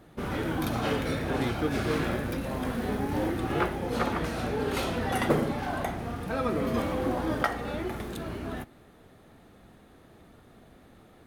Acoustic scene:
crowded indoor